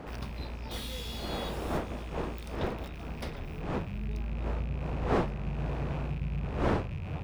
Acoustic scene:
bus